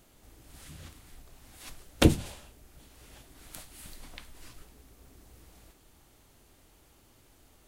Various impacts of shoulder and back against a wall
Recorded with Zoom H4N pro internal stereo microphones.